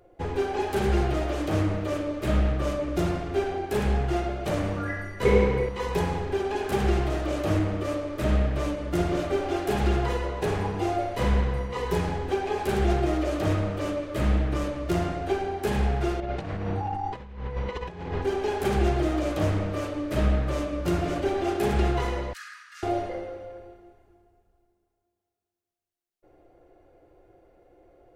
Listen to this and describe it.
Funny Background Music Orchestra
Title: Trouble
Genre: Comedy, Trouble, Orchestra
One of my old composition trying to explore the Harmonic Minor Scale.
background, brass, film, funny, game, movie, orchestra, percussion, string, triangle, trouble, video, violin, woodwind